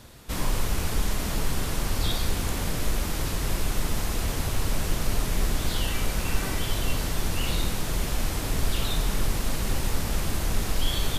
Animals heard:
Blue-headed Vireo, Swainson's Thrush